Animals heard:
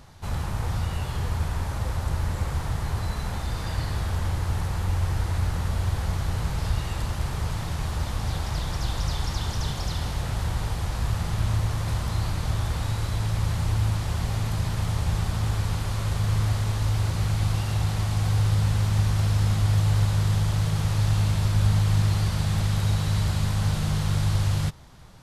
Black-capped Chickadee, Eastern Wood-Pewee, Gray Catbird, Ovenbird